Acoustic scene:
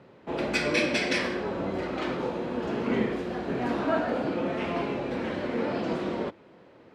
cafe